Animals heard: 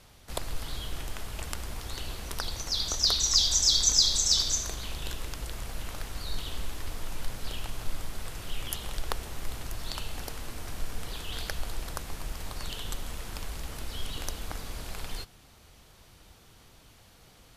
Ovenbird, Red-eyed Vireo